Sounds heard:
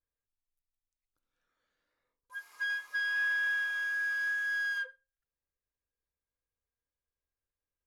wind instrument and woodwind instrument, musical instrument, music